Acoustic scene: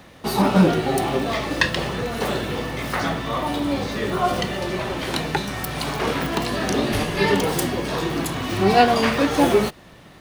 restaurant